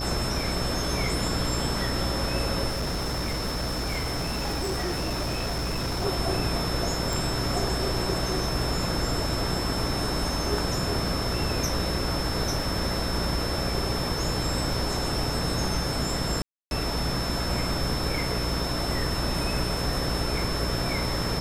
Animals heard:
Steely-vented Hummingbird, Yellow-backed Oriole